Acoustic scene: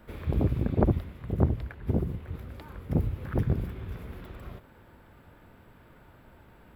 residential area